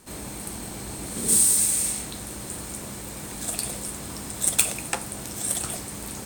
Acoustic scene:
kitchen